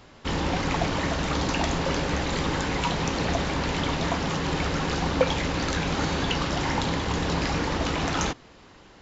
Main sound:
pump